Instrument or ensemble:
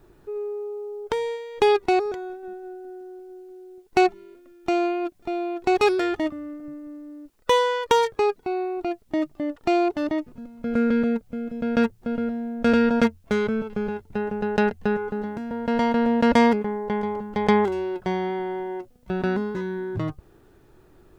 acoustic guitar